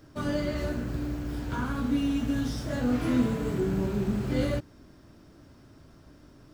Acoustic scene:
cafe